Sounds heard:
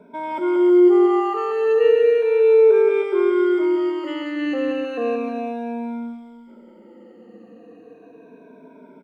wind instrument and woodwind instrument, musical instrument, music